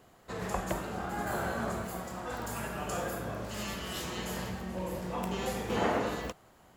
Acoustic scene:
cafe